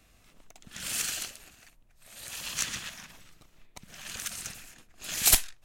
Pull-meter
Several kinds of pull meter.